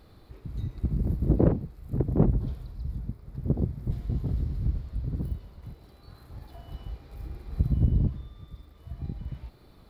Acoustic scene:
residential area